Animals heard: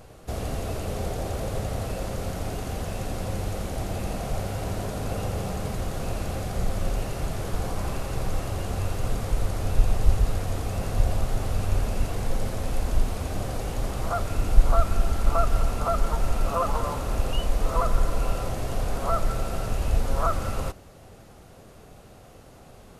Canada Goose